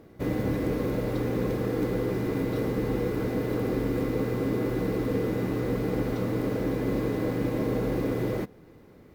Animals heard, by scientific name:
Isophya modestior